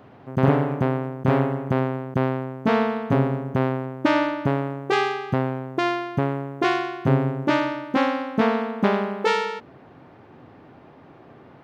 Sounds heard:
keyboard (musical), musical instrument, music